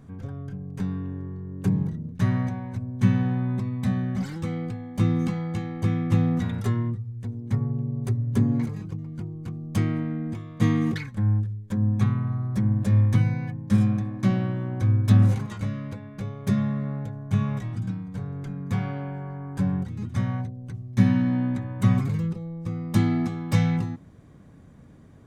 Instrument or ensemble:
acoustic guitar